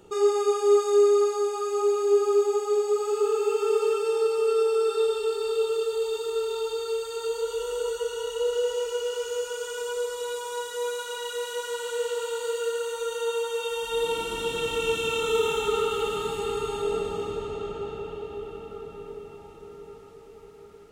Heavily modified my vocals to create something atmospheric. Enjoy!
(Unmastered)
Calm, Serene, Soothing, Soundscape